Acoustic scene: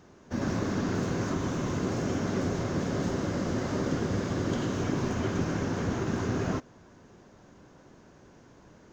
subway